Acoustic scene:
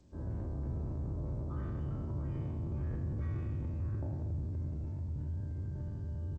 car